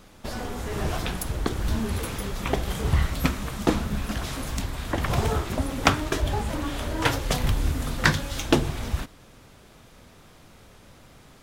bormes street sounds
General street sounds from Bormes les Mimosas France - voices and footsteps. Minidisc recording.
voice, footsteps